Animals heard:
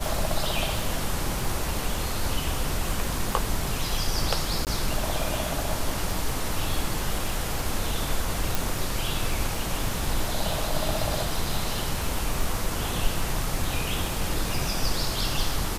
Chestnut-sided Warbler, Ovenbird, Red-eyed Vireo